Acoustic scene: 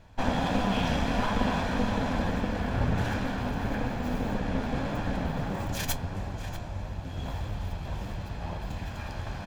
subway station